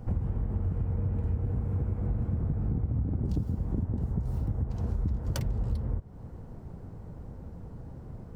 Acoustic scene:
car